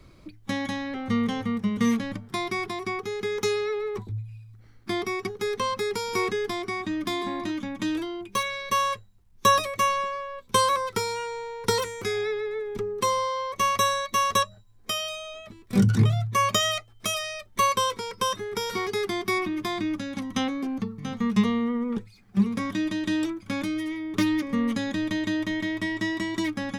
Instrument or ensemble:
acoustic guitar